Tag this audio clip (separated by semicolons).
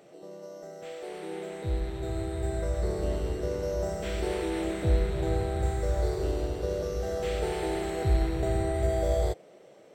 Psychedelic; teaser; Ambient; Elementary; Dreamscape